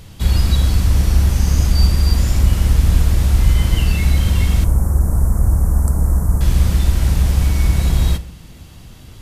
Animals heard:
Black-throated Green Warbler, Hermit Thrush